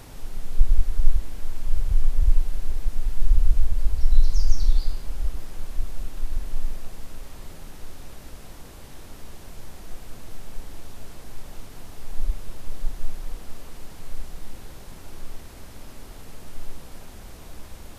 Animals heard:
Canada Warbler